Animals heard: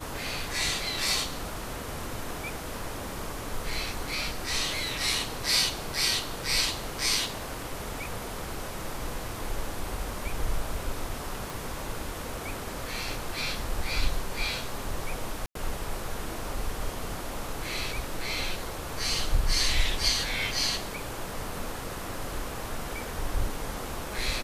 Steller's Jay